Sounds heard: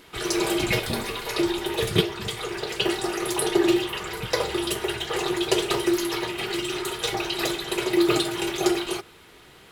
fill (with liquid), trickle and dribble, liquid, pour